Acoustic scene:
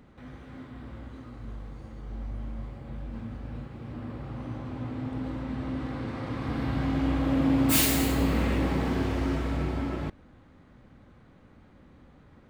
street